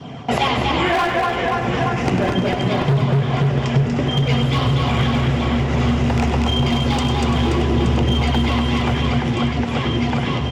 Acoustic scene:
bus